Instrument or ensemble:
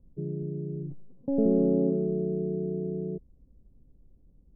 electric guitar